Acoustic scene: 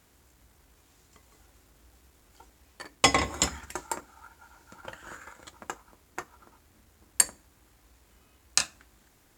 kitchen